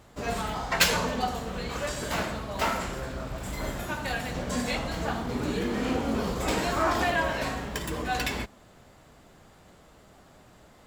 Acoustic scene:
restaurant